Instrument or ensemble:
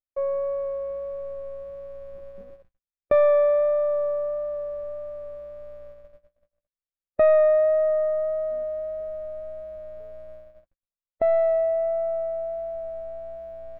electric guitar